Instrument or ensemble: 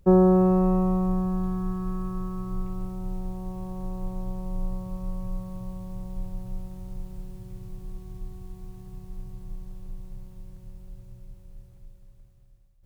grand piano